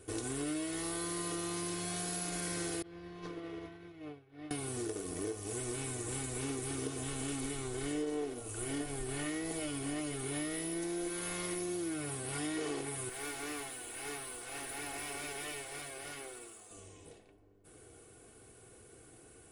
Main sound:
lawn mower